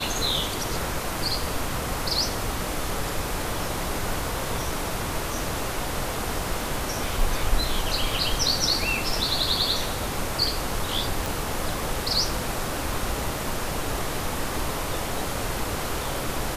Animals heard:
Dusky Flycatcher, Lincoln's Sparrow